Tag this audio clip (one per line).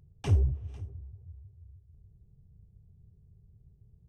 Bassy
Bow
Deep
Kick
Short